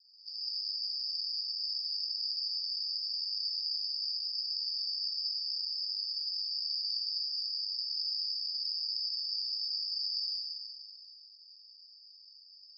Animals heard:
Red-eyed Vireo